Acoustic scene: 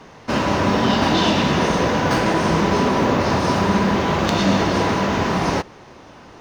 crowded indoor